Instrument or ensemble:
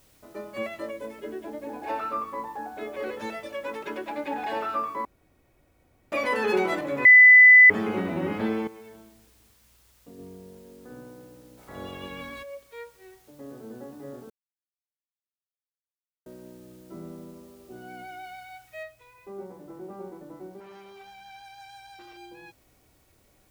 accompanied violin